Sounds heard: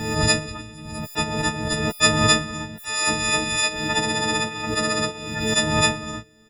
gunshot and gunfire, explosion